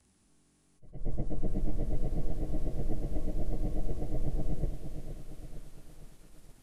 spaceship 2 sharp
This sound is generated by an 80's synthesizer ensoniq sq1 plus which memory banks have gone bad. I recorded the sound because I thought that it would be excellent as a creepy sci-fi spaceship sound
artificial, creepy, drone, engine, horror, scary, sci-fi, scifi, space, spaceship, submarine